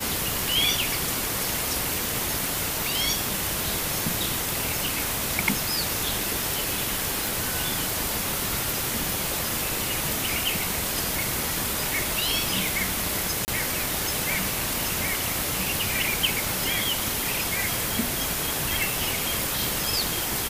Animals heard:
Common Bulbul, Gray-backed Camaroptera, White-bellied Go-away-bird